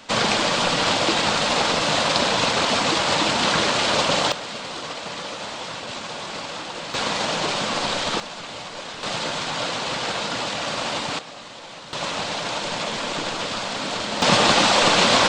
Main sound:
stream or river